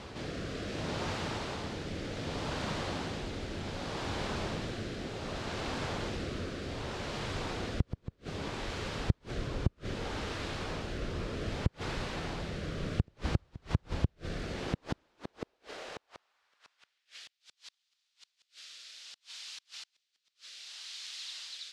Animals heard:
Ovenbird